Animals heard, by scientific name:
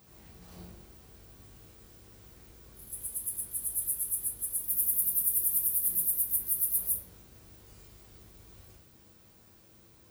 Pholidoptera frivaldszkyi